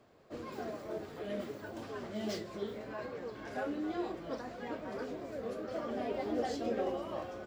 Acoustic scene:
park